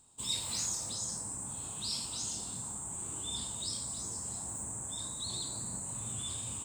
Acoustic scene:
park